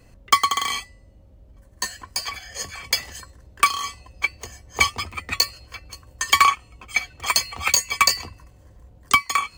metal on metal
hitting a small metal bowl in various ways with a metal bar